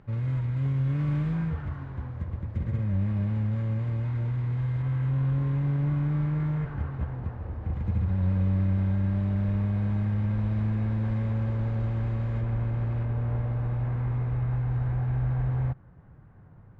Henkilöauto, ajoa asfaltilla / A car, variable driving on asphalt, Saab 96, a 1966 model
Saab 96, vm 1966. Käynnistys ja vaihtelevan vauhdikasta ajoa mukana asfaltilla, pysähdys, moottori sammuu. Äänitetty ulkoa konepellin päältä. (Saab 96, 2-tahti, 45 hv, 850 cm3).
Äänitetty / Rec: DAT (mic on bonnet)
Paikka/Place: Suomi / Finland / Järvenpää
Aika/Date: 17.10.1995
Auto, Autoilu, Autot, Cars, Field-Recording, Finland, Finnish-Broadcasting-Company, Motoring, Soundfx, Suomi, Tehosteet, Yle, Yleisradio